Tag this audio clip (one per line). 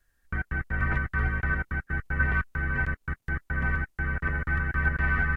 drone
stutter
modular
digital
glitch
electricity
electronic
experimental
sci-fi